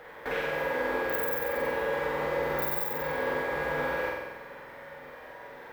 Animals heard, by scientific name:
Poecilimon chopardi